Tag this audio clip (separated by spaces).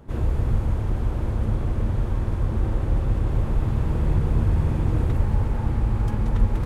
Car Engine Transport Ride Interior Vehicle Travel Nissan Country Driving Micra Inside Road